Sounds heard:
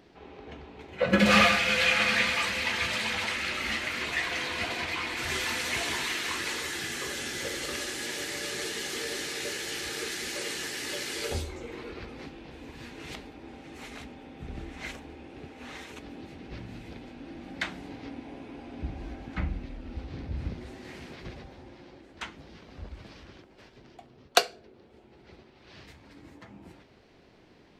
door open close, light switch, running water, toilet flushing